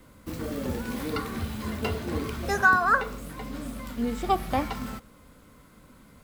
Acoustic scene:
restaurant